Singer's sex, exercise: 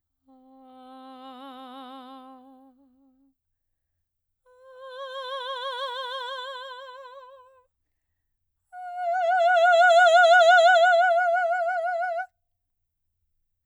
female, long tones